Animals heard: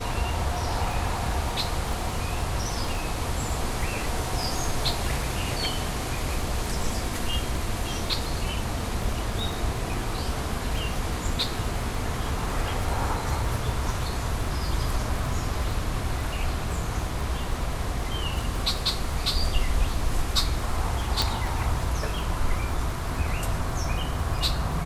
Gray Catbird, Red-winged Blackbird